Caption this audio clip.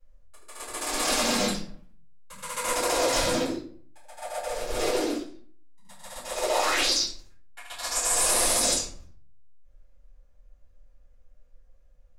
Digital Nanobot Foreplay
Two messy digital grasshoppers covered in bytes going at it binary style.
nanobot, electronic, foreplay, digital, abstract